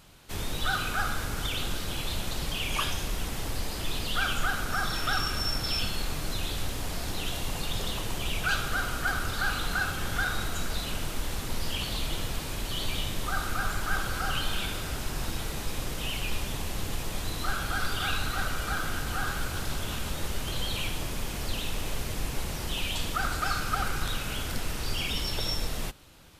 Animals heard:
American Crow, Black-throated Green Warbler, Eastern Wood pewee, Red-eyed Vireo